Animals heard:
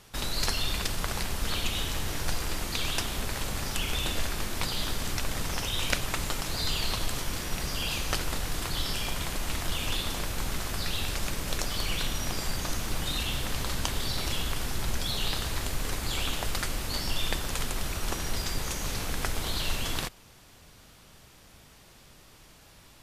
Black-throated Green Warbler, Eastern Wood pewee, Red-eyed Vireo